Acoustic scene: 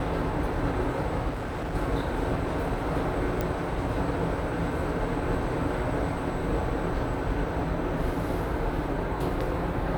elevator